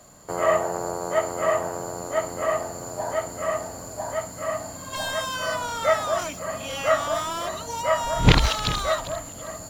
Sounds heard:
dog, domestic animals and pets, animal